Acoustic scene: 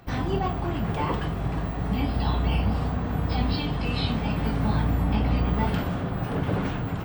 bus